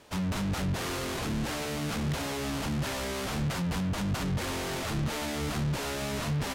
REV GUITAR LOOPS 5 BPM 133.962814
13THFLOORENTERTAINMENT, 2INTHECHEST, DUSTBOWLMETALSHOW, GUITAR-LOOPS, HEAVYMETALTELEVISION